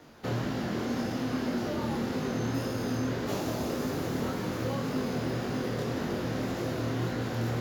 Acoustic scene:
subway station